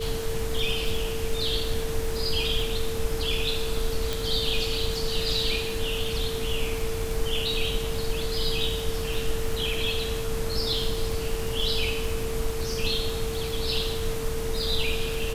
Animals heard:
Ovenbird, Red-eyed Vireo